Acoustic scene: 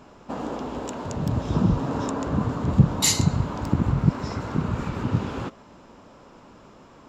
street